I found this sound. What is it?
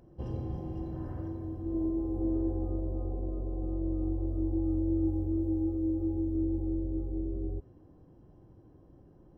Soundscape Breathless 01
Made with Roland Jupiter 80.
soundscape, synth, atmospheric